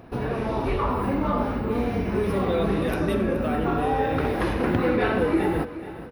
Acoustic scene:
crowded indoor